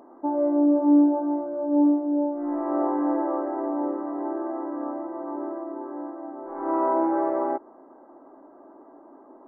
Some reverb soaked chords
chords, distant, strumed